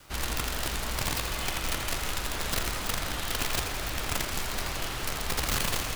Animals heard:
Wood Thrush